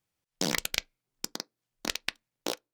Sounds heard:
fart